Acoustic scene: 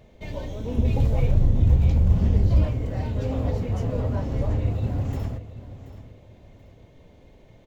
bus